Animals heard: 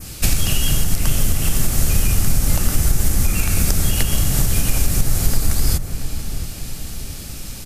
American Robin, Black-throated Blue Warbler